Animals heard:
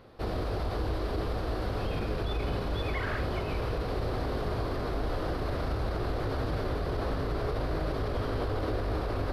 American Robin, Red-bellied Woodpecker